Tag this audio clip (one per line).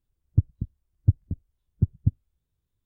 beat
beating
blood
excited
frightened
heart
heart-beat
heartbeat
pulse
pump
rhythm
rhythmic
scare
scared
thriller
throb